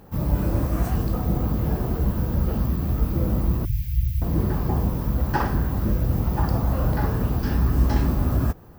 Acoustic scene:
residential area